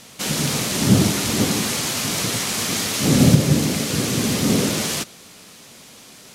A heavy thunderstorm outside my house. Recorded with an iPod touch.
Rain, Lightning, naturesounds, Thunder, Weather, Hail, Nature, Thunderstorm, Storm, Loud